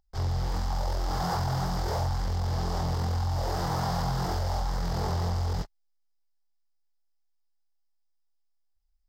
multisampled Reese made with Massive+Cyanphase Vdist+various other stuff
processed, hard, distorted, reese